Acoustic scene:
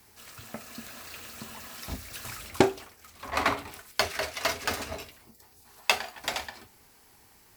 kitchen